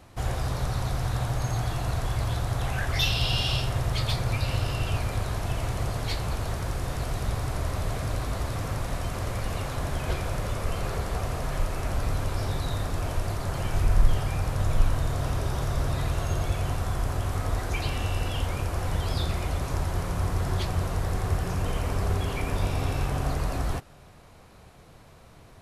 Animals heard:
American Goldfinch, Red-winged Blackbird, Song Sparrow, unidentified bird